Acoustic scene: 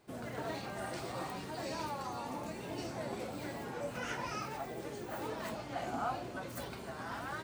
crowded indoor